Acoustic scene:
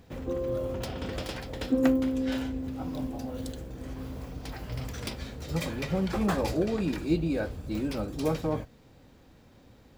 restaurant